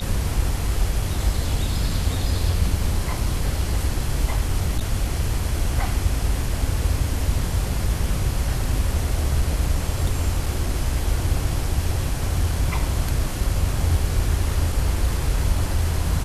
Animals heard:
Common Yellowthroat